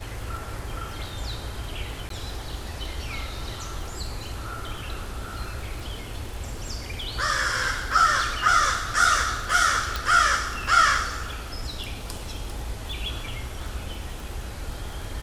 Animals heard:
American Crow, Gray Catbird